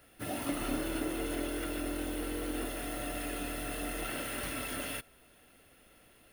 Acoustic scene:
kitchen